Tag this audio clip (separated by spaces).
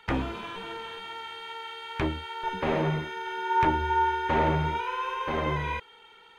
atmosphere baikal dark electronic loop sad